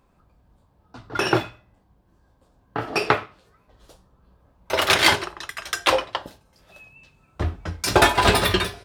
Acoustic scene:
kitchen